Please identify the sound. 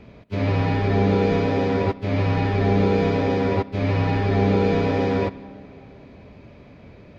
Drive on lawnmower reverse more robotic
Sound recording of a ride-on-lawnmower that has been processed to give it a sound-design quality.